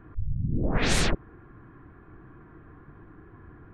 filtered noise, supposed to symbolize 'making something larger'
nice, swoosh, noise, effect, earcon